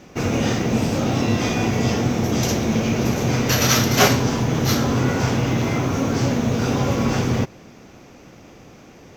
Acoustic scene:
crowded indoor